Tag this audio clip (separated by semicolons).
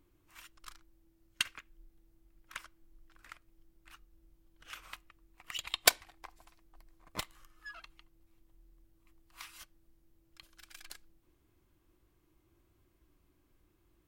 cassette; foley; movement